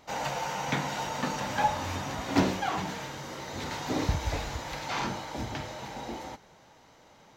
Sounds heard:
door open close, toilet flushing